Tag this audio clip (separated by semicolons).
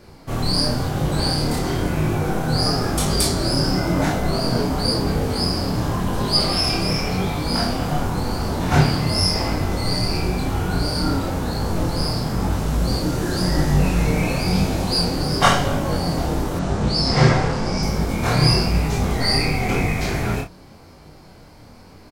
swallows; crows; soundscape; evening; domestic; people; children; noise; urban; home; peaceful